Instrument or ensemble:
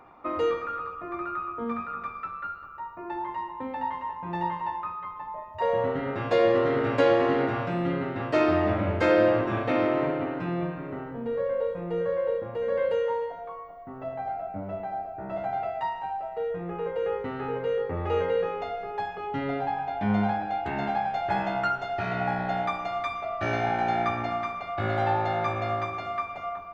solo piano